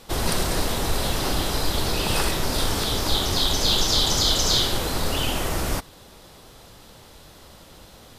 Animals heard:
Ovenbird, Red-eyed Vireo